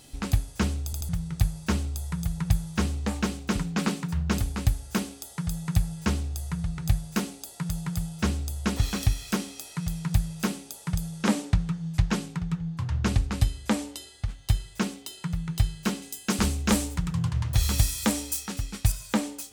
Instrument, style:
drum kit, jazz